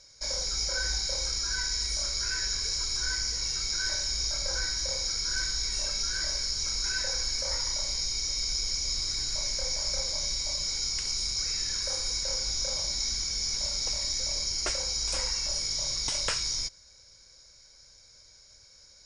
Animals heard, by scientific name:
Boana lundii